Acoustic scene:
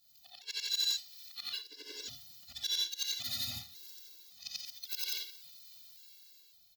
kitchen